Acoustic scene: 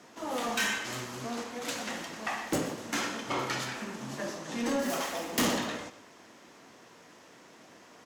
crowded indoor